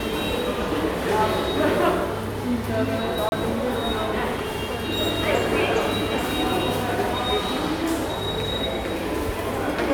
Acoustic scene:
subway station